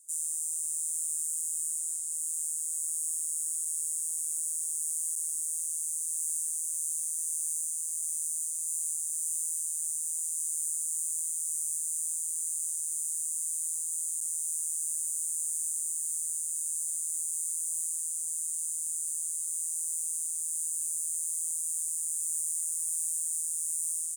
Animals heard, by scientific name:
Diceroprocta eugraphica